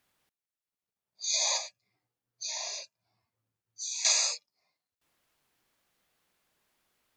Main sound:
sniff